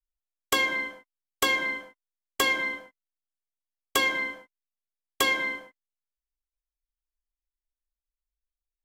Some plucks with old zither instrument recorded at home, retuned in Ableton.